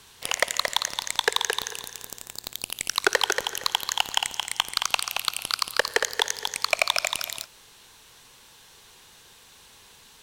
SCI-FI 5 (alien bug noise)
Noise Pattern that sounds like alien mouth or wierd bugs made by Korg electribe recorded on audacity.
noise, Sound-design, Machine, science, alien, lab, Synthetic, Space, Factory, Sci-Fi, Strange